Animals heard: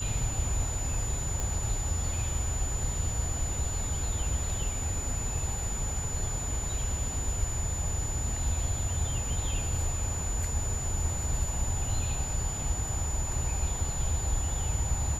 Red-eyed Vireo, Veery